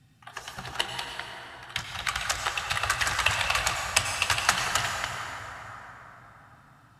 Old Keyboard Typing 2
Typing sounds from an old computer keyboard.
keyboard, old, type, vintage